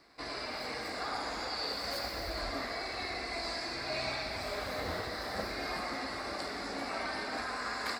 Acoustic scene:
subway station